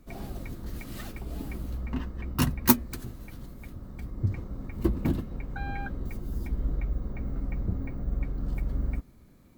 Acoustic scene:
car